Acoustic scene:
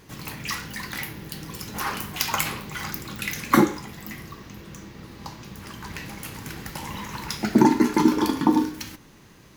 restroom